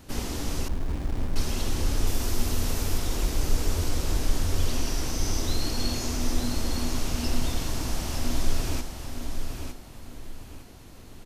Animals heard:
Black-throated Green Warbler, Red-eyed Vireo